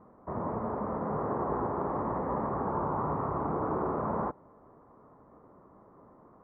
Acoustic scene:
street